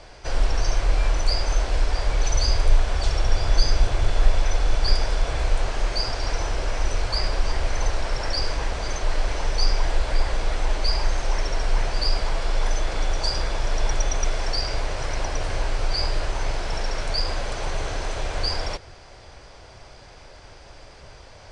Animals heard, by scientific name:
Adenomera marmorata